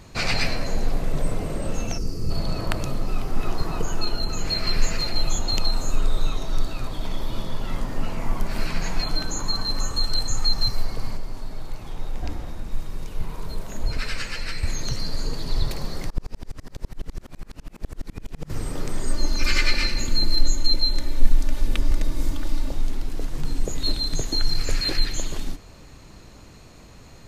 The Birds Of London
Morning after night rain 15 April 2016 near Northfields tube station.
Early birds of all kinds: singing birds, flying airplane (from Heathrow), people walking to the job, first cars. Apogee MiC and iPhone, mono.
It’s my first soundscape, please help to define bird species on this record.
Thanks